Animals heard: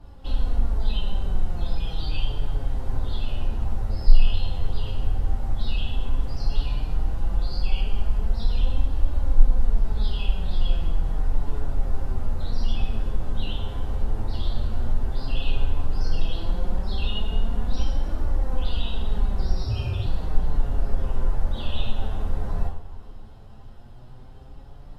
Red-eyed Vireo